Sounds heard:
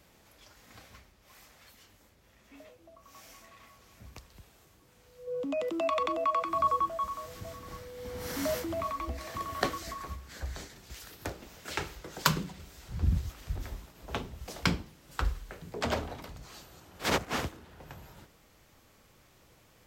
footsteps, light switch, phone ringing, window open close